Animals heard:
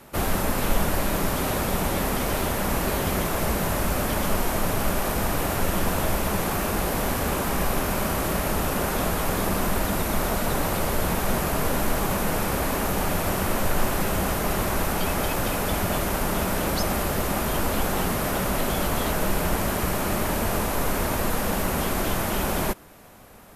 Rock Wren, unidentified bird